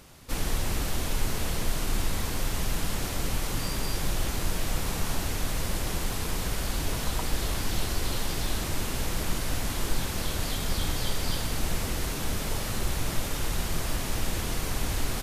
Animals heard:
Black-throated Green Warbler, Ovenbird